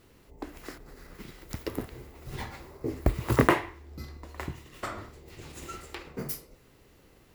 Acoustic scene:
elevator